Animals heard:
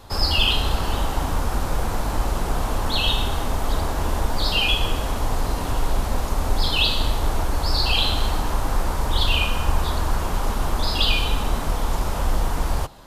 Red-eyed Vireo